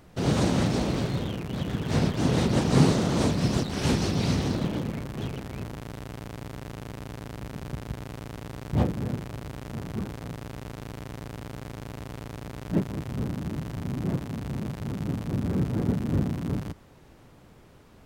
your body is investigated by unknown force while you are sleeping
sleeping, unknown